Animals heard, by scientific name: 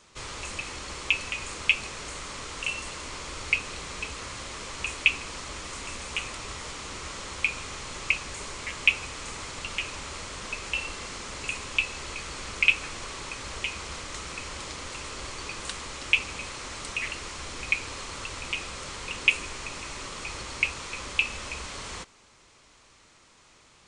Sphaenorhynchus surdus